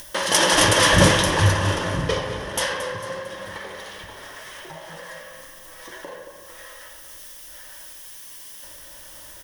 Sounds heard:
crushing